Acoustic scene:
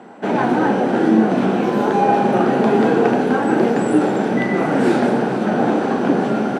crowded indoor